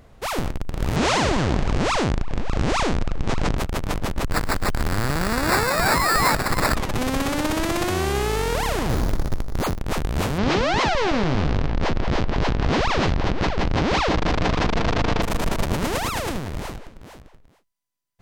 Sound made with modular synth, left and right are different. Sound is random created.
noise, modular, analog, synthesizer, synth